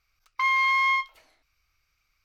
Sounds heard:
wind instrument and woodwind instrument, musical instrument, music